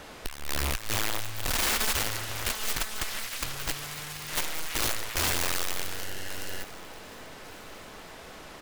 Example sounds of Atari Punk Console (APC). The simple hardware implementation based on single NE556 integrated circuit.